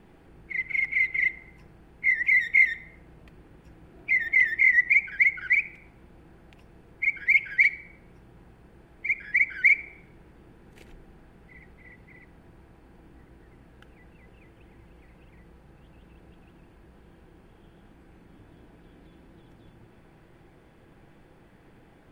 Northern Mockingbird's various different calls. This was taken 4-6-19 in Sebring, FL. Very good audio. This bird was perched on a video camera, singing directly into its microphone. I was in a truck with audio coming into the console, and immediately started tracking when I heard it.
field-recording, mockingbird, birdsong, bird